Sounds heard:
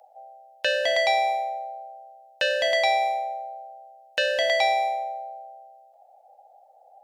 ringtone, keyboard (musical), musical instrument, music, telephone, alarm